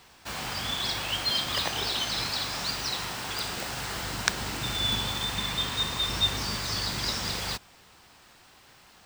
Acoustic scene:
park